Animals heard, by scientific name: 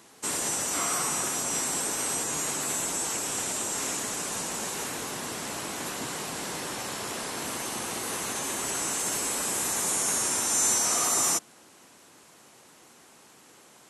Neotibicen canicularis